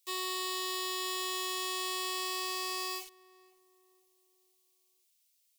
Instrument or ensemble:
accordion